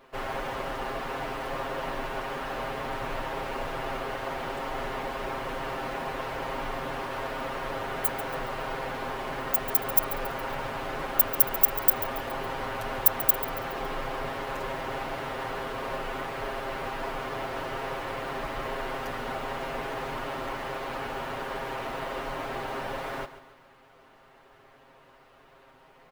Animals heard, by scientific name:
Barbitistes serricauda